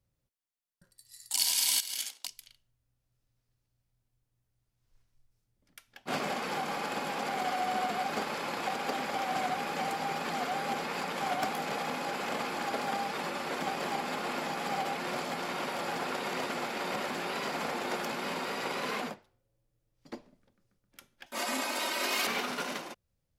Coffee Beans in Grinder + Grinding
This is a recording of espresso beans being added to a coffee grinder with the grinding process.
This recording has not been altered.
Signal Flow: Synco D2 > Zoom H6 (Zoom H6 providing Phantom Power)
breville, coffee-grinder, espresso, grinding